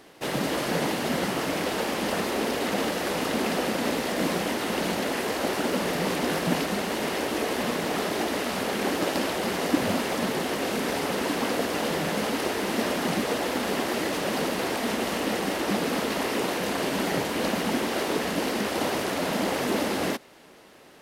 Streem, creek, close (3 of 3)
creek, flow, flowing, liquid, nature, river, streem, water